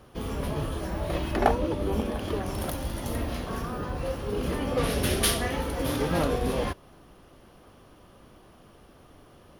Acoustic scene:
crowded indoor